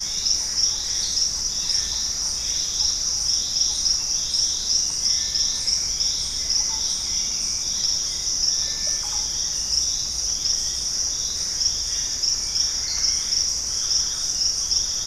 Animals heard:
Gray Antbird, Hauxwell's Thrush, Russet-backed Oropendola, Thrush-like Wren